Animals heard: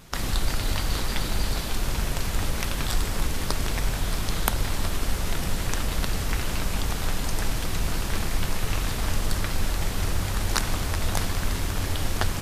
Ovenbird